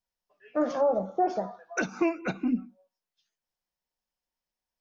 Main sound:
cough